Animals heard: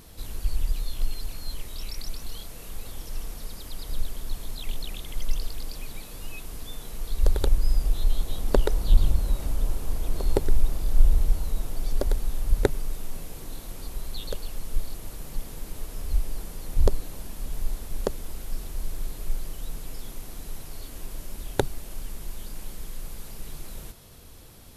Eurasian Skylark, Hawaii Amakihi